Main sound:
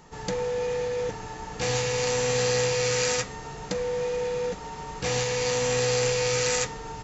slide rail